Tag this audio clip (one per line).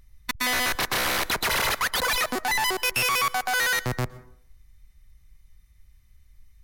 bytebeat
cell-phone
cellphone
phone
ring-tone
ringtone
sonnerie